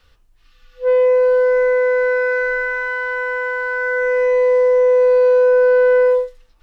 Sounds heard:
wind instrument and woodwind instrument, musical instrument, music